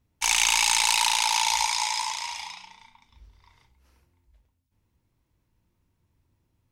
An amazing Vibraslap recorded by my good friend and engineer Mike B at FullWell in Phoenix, AZ. Have used this numerous times. Enjoy :)